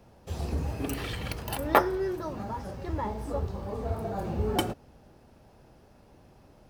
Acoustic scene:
restaurant